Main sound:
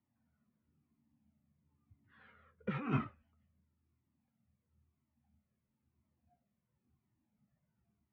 cough